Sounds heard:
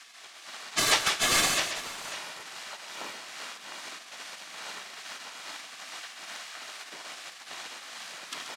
camera, mechanisms